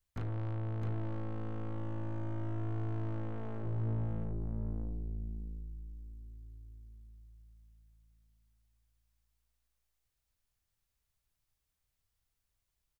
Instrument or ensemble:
contrabass